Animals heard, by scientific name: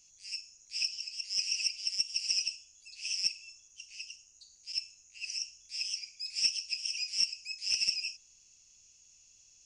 Dendropsophus minutus, Dendropsophus nanus